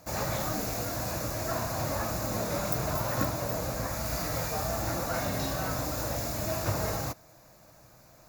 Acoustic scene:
restaurant